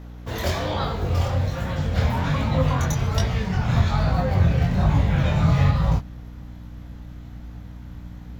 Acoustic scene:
restaurant